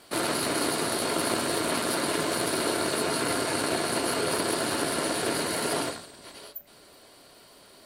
Mono recording of a gas burner being turned on, lit and turned off.
Sounds like fluttering noise with some hissing sounds.
burner, burning, fire, gas, noise